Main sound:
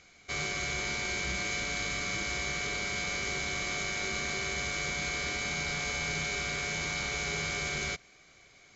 pump